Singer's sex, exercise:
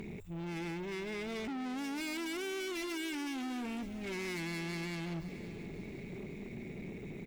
male, scales